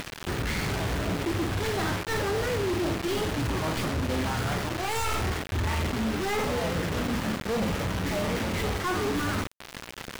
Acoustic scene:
park